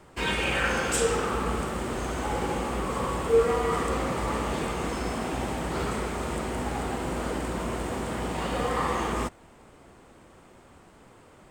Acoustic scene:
subway station